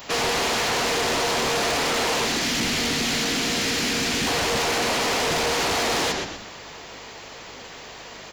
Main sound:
fan